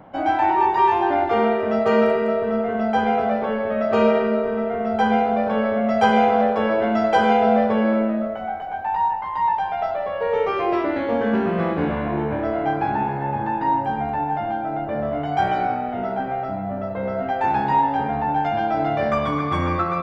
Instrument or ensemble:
solo piano